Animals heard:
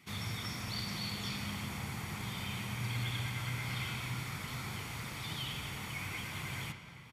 American Robin, Indigo Bunting, Red-eyed Vireo, White-breasted Nuthatch